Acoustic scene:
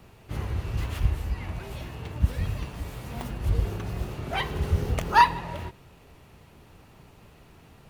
residential area